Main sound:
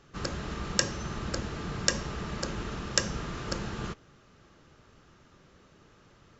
valve